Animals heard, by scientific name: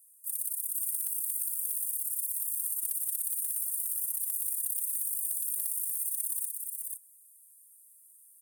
Polysarcus denticauda